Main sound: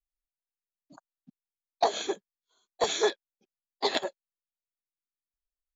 cough